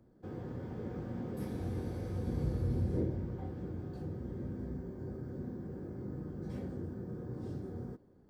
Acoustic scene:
subway